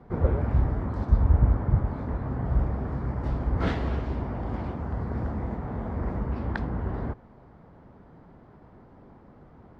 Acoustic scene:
residential area